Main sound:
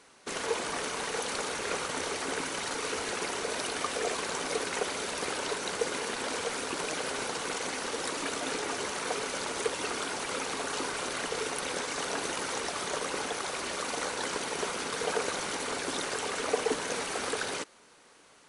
stream or river